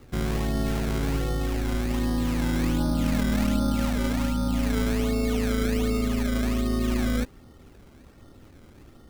Organ Ambience, Calm, A
Experimenting with the Kontakt sampler, I loaded one of my lieblich gedeckt church organ samples and improvised a little ambience background melody. Add a cathedral reverb and this is the result.
An example of how you might credit is by putting this in the description/credits:
And for more awesome sounds, do please check out my sound libraries or SFX store.
The samples were recorded using a "H1 Zoom recorder".
Originally edited on 26th November 2017 in Cubase with the use of the Kontakt sampler.
ambience, church, lieblich